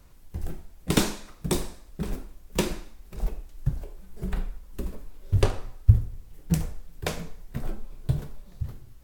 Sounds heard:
walk and footsteps